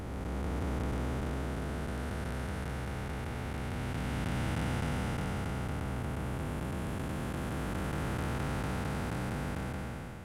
Sonicsnaps-OM-FR-poubelle
Playing the dustbins...
sonic, TCR, snaps, field-recording, Paris